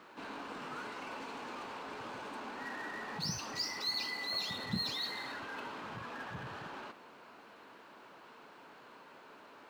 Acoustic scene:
residential area